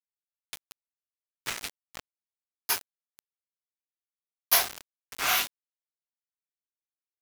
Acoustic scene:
restroom